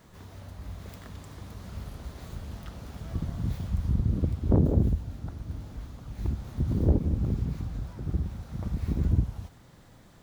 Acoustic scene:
residential area